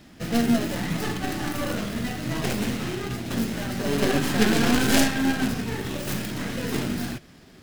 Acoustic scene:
crowded indoor